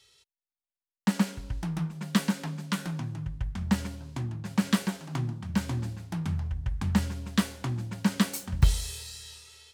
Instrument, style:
drum kit, pop